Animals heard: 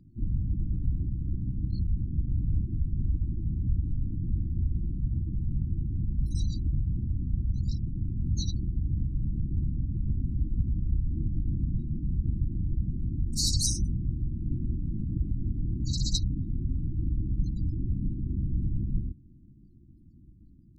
Gray Catbird, Great Crested Flycatcher, unidentified bird